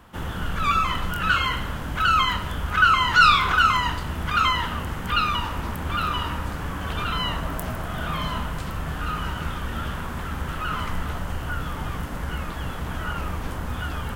3D DIY Binaural Dummy head recording.
Set up to record something else in light rain, someone let some fireworks off. (behind, ~1 mile )
Several loud bangs wake up some seagullls.(managed to catch the last three bangs on record)
Roland Quad Capture to PC